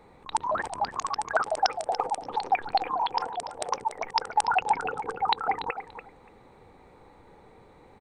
Granulized Mallet Hits
Using modules through Analog Heat.
fx, granular, unprocessed, modular, analog, blip, synthesis, blop, eurorack